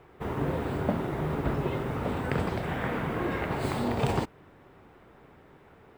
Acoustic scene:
residential area